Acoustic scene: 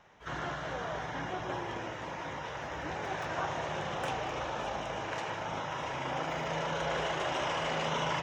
residential area